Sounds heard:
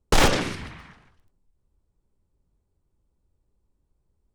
gunshot and gunfire, explosion